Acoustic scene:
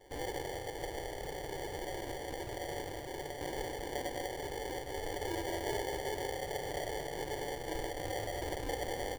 crowded indoor